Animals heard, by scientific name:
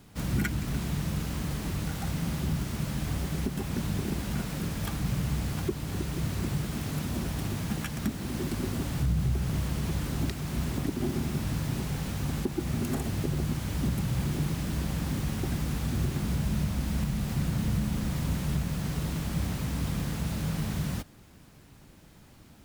Odontura glabricauda